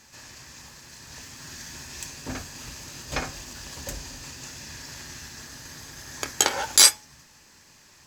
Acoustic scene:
kitchen